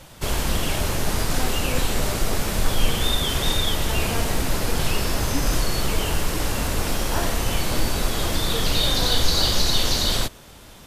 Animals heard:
Black-throated Blue Warbler, Black-throated Green Warbler, Ovenbird, Red-eyed Vireo